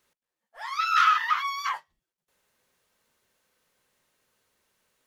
Female screaming in fear.
Female, Loud, Scream